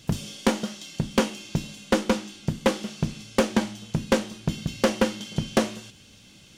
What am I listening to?
surf-ride-loop
A loop of a rock beat, with the ride cymbal, this is the one that sounds kind of surf-like.